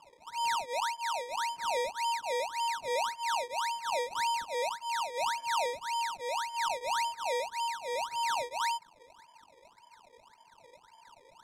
Wine Glass Sustained Note Bb5
Wine glass, tuned with water, rubbed with wet finger in a circular motion to produce sustained tone. Recorded with Olympus LS-10 (no zoom) in a small reverberating bathroom, edited in Audacity to make a seamless loop. The whole pack intended to be used as a virtual instrument.
Note Bb5 (Root note C5, 440Hz).
drone, clean, glass, melodic, loop, tone, tuned, note, instrument, sustained, wine-glass, water